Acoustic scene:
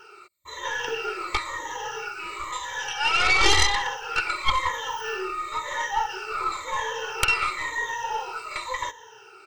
restaurant